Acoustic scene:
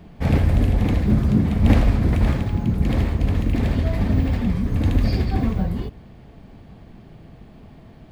bus